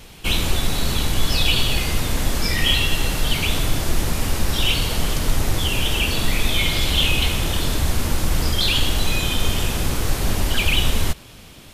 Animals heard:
Red-eyed Vireo, Veery, Wood Thrush